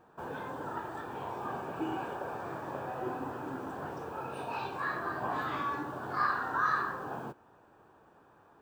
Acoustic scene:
residential area